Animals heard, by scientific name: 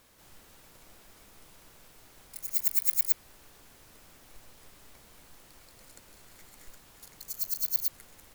Parnassiana coracis